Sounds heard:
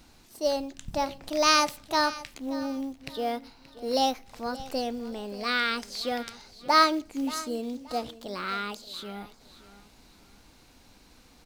singing, human voice